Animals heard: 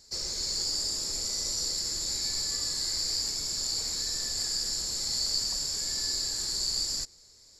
Hauxwell's Thrush, Long-billed Woodcreeper, unidentified bird